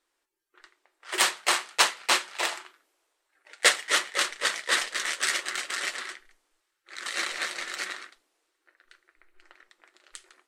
hazelnuts in a cylindric plastic box
Hazelnuts shaking and rolling in a cylindric plastic box in a lot of ways.
Recorded by Sony Xperia C5305.
shake, house-recording, plastic, nuts, rolling, hazelnuts, shaking, roll, box